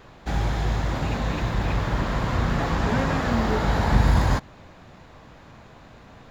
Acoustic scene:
street